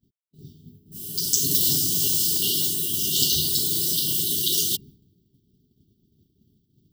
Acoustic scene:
restroom